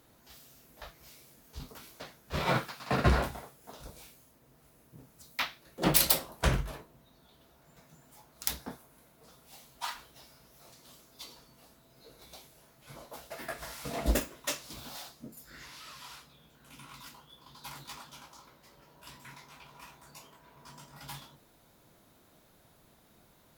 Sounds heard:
footsteps, keyboard typing, window open close